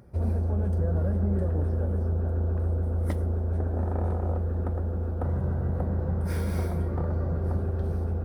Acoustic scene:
car